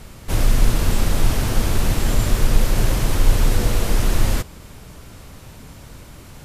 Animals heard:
Hermit Thrush